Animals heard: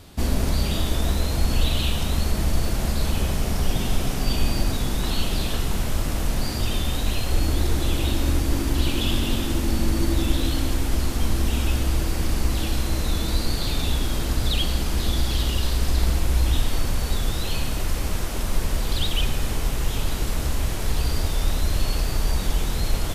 Black-throated Green Warbler, Eastern Wood pewee, Ovenbird, Red-eyed Vireo